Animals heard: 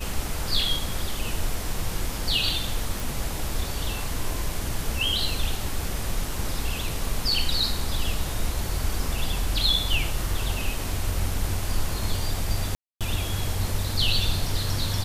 Blue-headed Vireo, Eastern Wood pewee, Ovenbird, Red-eyed Vireo, Song Sparrow